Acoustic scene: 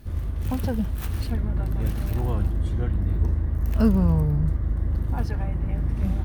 car